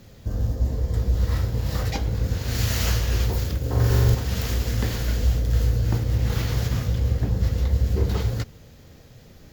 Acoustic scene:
elevator